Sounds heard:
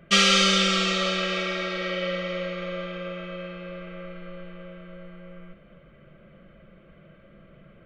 gong, percussion, musical instrument, music